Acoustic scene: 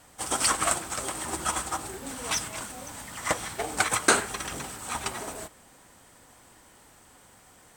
kitchen